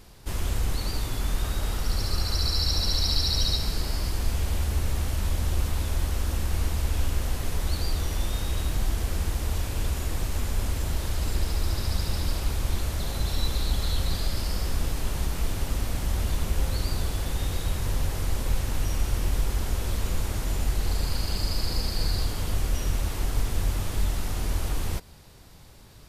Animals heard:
Black-throated Blue Warbler, Blackburnian Warbler, Eastern Wood pewee, Pine Warbler